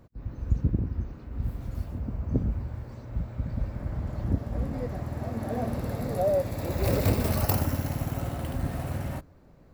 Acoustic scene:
residential area